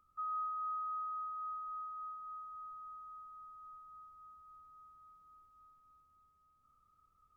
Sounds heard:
wind chime, chime, bell